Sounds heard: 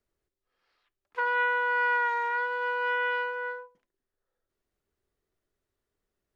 trumpet, brass instrument, musical instrument, music